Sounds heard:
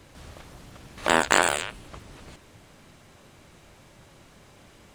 fart